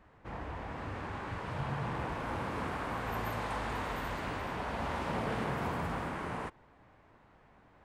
road under Leningradkiy bridge1
Sound of road under Leningradsky bridge near top of the bridge. Right river-side.
Recorded 2012-10-13.
2012, noise, road, rumble, atmosphere, cars, atmo, Omsk, Russia, bridge